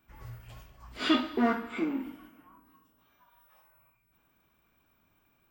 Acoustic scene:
elevator